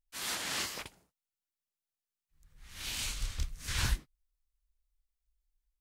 hat take off put on
take, put, hat, off